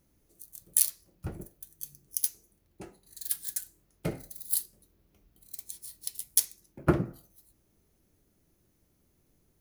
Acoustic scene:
kitchen